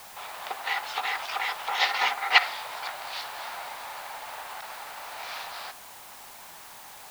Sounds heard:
writing, domestic sounds and home sounds